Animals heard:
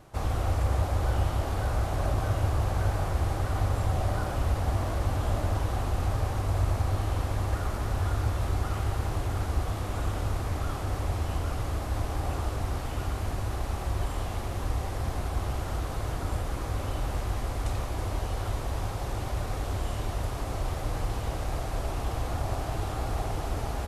American Crow